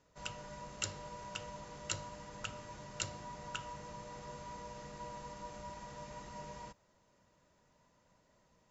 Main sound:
valve